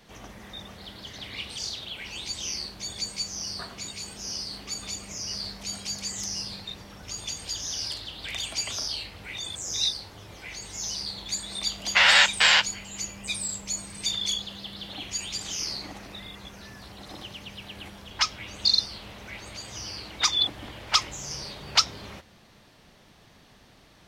Kottarainen, pesä, pönttö / Starling warning at the nesting box, birdhouse, wings, nails hitting the box, nestlings chirping faintly, other birds and distant traffic (Sturnus vulgaris)
Kottarainen ääntelee, varoittaa pesällä, siivet, pyrähdyksiä, kynnet osuvat pönttöön, poikasten ääniä. Lähiääni. Taustalla muita lintuja ja kaukaista liikennettä. (Sturnus vulgaris).
Paikka/Place: Suomi / Finland / Vihti
Aika/Date: 10.06.1968
Bird, Birdhouse, Birds, Feed, Field-Recording, Finland, Finnish-Broadcasting-Company, Kottarainen, Linnut, Lintu, Nest-box, Ruokinta, Ruokkia, Soundfx, Starling, Suomi, Tehosteet, Varoitus, Warn, Warning, Yle, Yleisradio